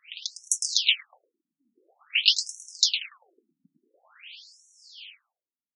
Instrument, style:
drum kit, funk